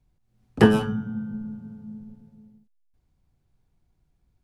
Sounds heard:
piano, keyboard (musical), musical instrument, music